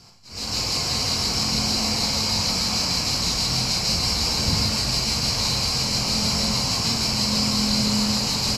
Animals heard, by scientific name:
Cicada orni